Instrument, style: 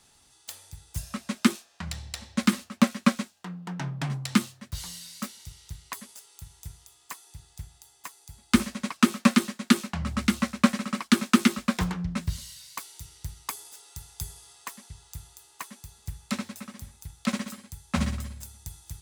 drum kit, latin